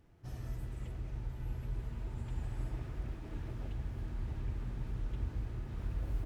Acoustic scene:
car